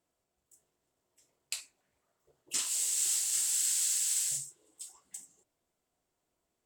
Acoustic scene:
restroom